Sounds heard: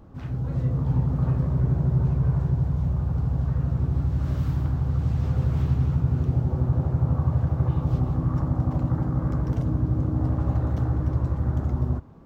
keyboard typing